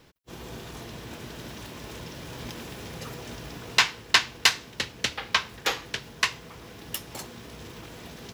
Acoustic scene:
kitchen